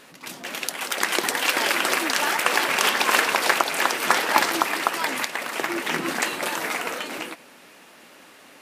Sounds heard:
applause, crowd, human group actions